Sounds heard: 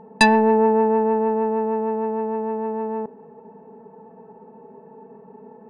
organ, keyboard (musical), musical instrument, music